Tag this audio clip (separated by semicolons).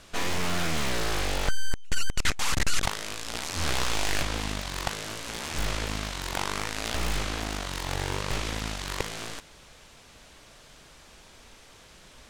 Feed-back; Messy; Noise